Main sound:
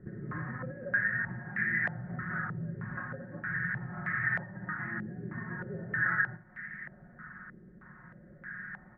speech